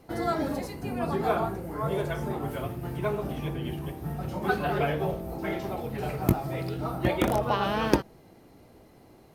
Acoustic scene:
crowded indoor